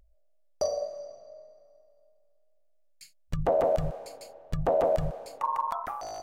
This is just what i think elavator music is. I have only heard elavator music in films, so if you have any advice, please leave it in the comments or send me a message.